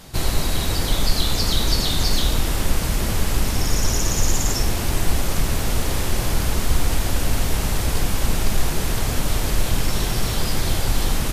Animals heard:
Black-throated Green Warbler, Northern Parula, Ovenbird, Winter Wren